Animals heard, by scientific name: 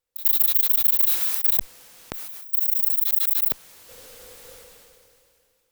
Sepiana sepium